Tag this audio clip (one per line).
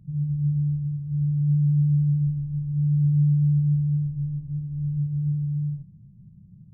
multisample
ambient
drone
atmosphere